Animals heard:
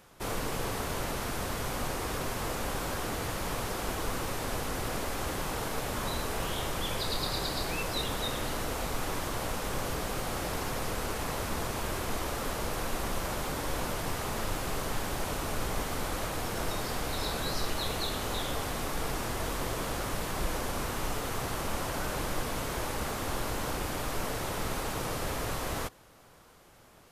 Fox Sparrow